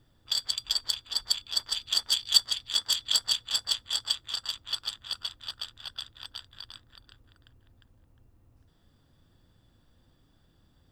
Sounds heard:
glass